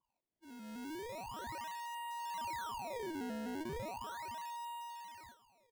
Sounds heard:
wind instrument and woodwind instrument, musical instrument, music